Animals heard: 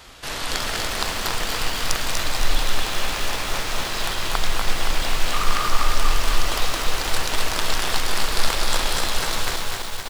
Red-eyed Vireo